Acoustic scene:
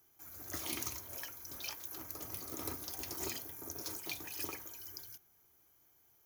kitchen